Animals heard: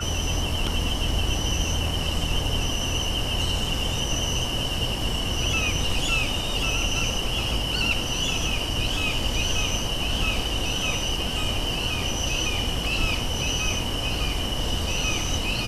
Brown Jay